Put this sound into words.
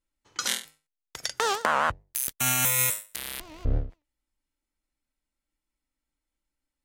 Abstract Percussion Loop made from field recorded found sounds